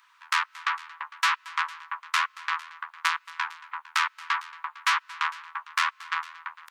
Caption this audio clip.
moving bass recorded from freeware synth automat